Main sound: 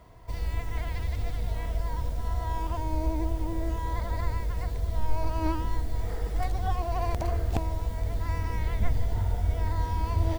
mosquito